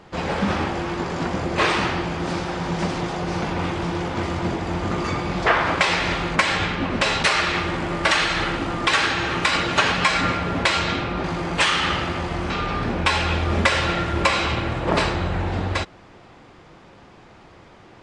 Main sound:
hammer